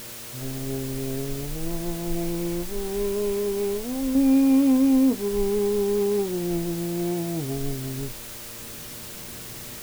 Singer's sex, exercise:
male, arpeggios